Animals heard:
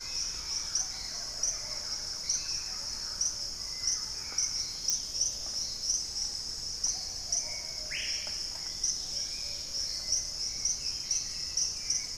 Black-capped Becard, Dusky-capped Greenlet, Hauxwell's Thrush, Plumbeous Pigeon, Screaming Piha, Thrush-like Wren, unidentified bird